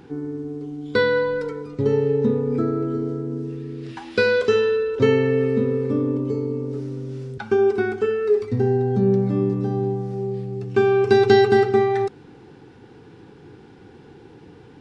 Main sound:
guitar